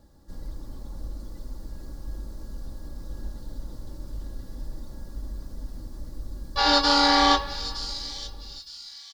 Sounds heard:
train, rail transport, vehicle